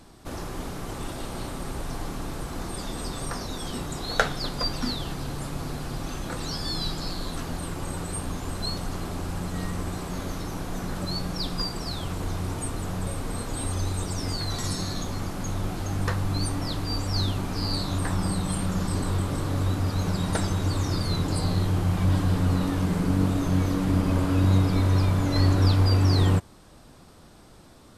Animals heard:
Rufous-collared Sparrow, Yellow-faced Grassquit